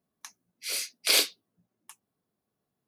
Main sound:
sniff